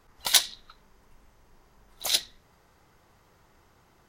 printing unit 2
Sound of a printing unit of a screen printing machine
pneumatic, industrial, screen-printing, printing-unit